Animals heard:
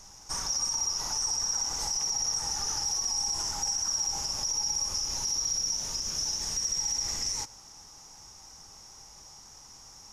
Black-faced Antthrush, Green Ibis, Piratic Flycatcher, Thrush-like Wren